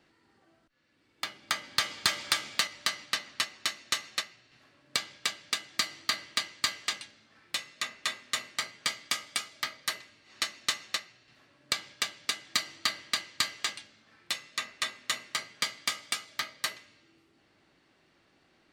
Hammer taps metal 1
Tapping metal component with a hammer
Factory, Metalwork, Industrial, field-recording, Metal